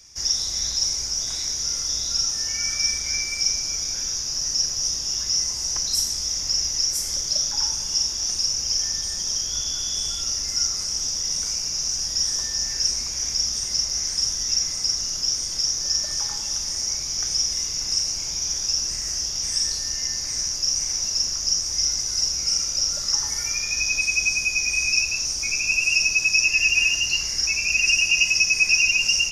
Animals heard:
Collared Trogon, Gray Antbird, Hauxwell's Thrush, Ringed Woodpecker, Russet-backed Oropendola